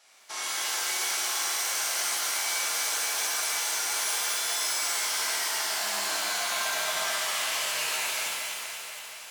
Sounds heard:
sawing, tools